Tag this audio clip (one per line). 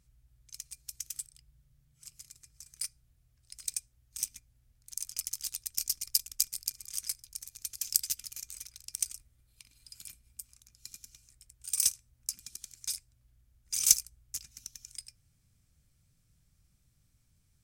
fx
gears
mechanical